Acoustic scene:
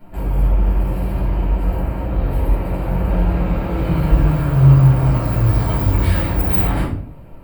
street